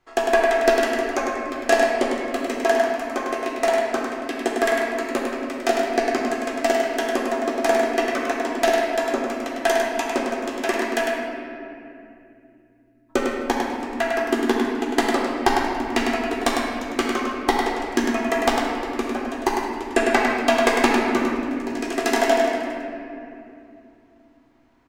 Bongo track 120 BPM solo
Here's a bongo track I performed and recorded that was used in an ethnic style tribal track. You can drop this on the timeline at 120 BPM. It's an 8th note triplet feel in 4/4 time and it will line right up. Plenty of good stuff to pull from here. Enjoy!